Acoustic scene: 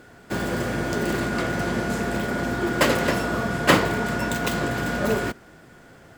cafe